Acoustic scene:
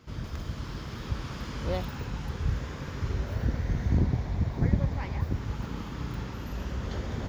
residential area